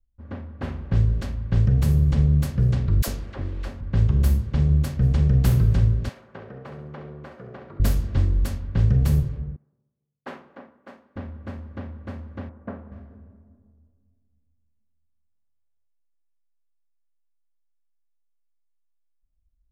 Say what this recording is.
Harambe, The Bush Kangaroostart
An introduction to a jazz song I have been working on. It has a clear drum and double bass part on the start. Made in a program called musescore
Beat, song, Drums, Tom, Jazz, Bass, Guitar